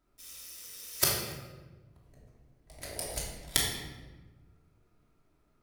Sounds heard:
camera, mechanisms